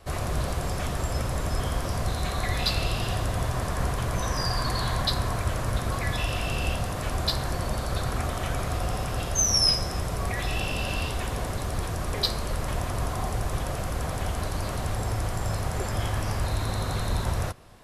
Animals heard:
Red-winged Blackbird, Song Sparrow